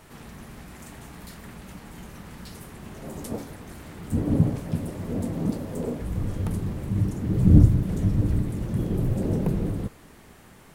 Thunder storm recorded with USB mic direct to laptop, some have rain some don't.
field-recording, storm, thunder